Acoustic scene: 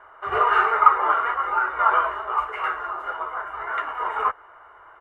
crowded indoor